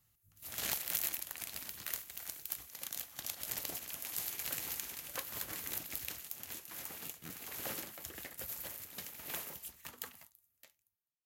Bag of Trash
Handling a plastic bin bag filled with mixed waste including plastic bottles and wrapping. Recorded with Voice Recorder Pro on a Samsung Galaxy S8 smartphone and edited in Adobe Audition.
bag, wrapping, bin, plastic, recycle